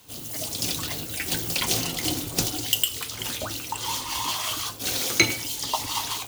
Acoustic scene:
kitchen